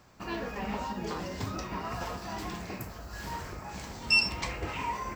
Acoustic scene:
crowded indoor